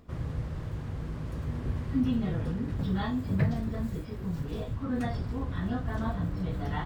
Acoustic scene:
bus